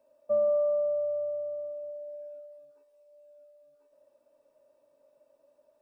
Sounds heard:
acoustic guitar, guitar, plucked string instrument, musical instrument, music